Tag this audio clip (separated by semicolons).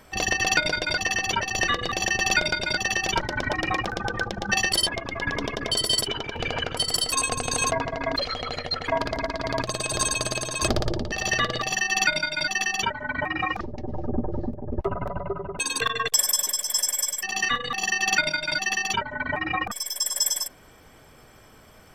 phone; mobile; cell; call